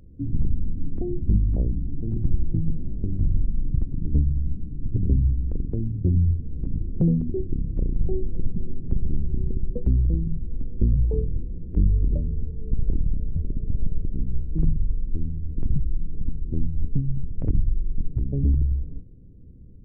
If you create a video game, where many bad robots,that's sample FOR YOU!
Simply, atmospheric drone-style, sound. Created in NI Reactor and Sony SoundForge.
Enjoy!